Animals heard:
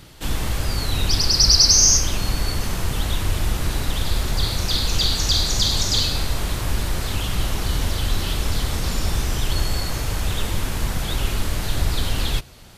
Black-throated Blue Warbler, Black-throated Green Warbler, Blackburnian Warbler, Ovenbird, Red-eyed Vireo